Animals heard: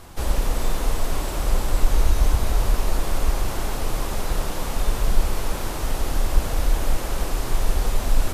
Golden-crowned Kinglet, Mountain Chickadee